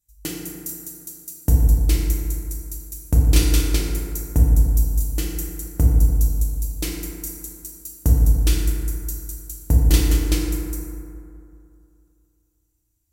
hip hop beat 13
Hip hop beat made using:
Reason 9.5
M-Audio Axiom 49 drum pads
beat, beats, drum-loop, drums, hip, hiphop, hop, loop, loops, rap